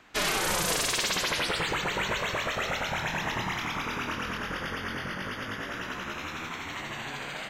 This sound is suitable to rapidly mix inbeween the often so cool musical previews mix flashes, or in a fading tail of a commercial jingle.